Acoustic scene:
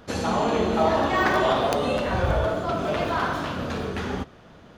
crowded indoor